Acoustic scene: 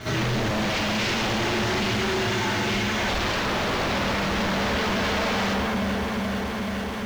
restroom